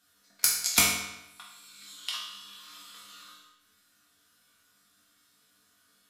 Clean recordings of opening cans of Coke recorded with a 5th-gen iPod touch.